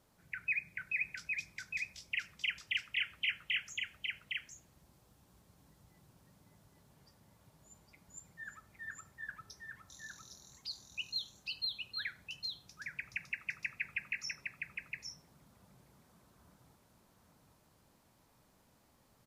Nightingale Bird Sings his song
Solovey (Nightingale) Bird sings his song in the Village near Moscow (Russia) and was recorded with IPhone 5 videocamera ;)
bird, solovei, birdsing, solovey, nature, birdsong, night, nightingale, alive, birdy, field-recording, voice